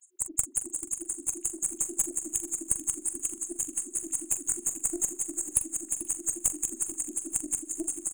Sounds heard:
water tap and faucet, domestic sounds and home sounds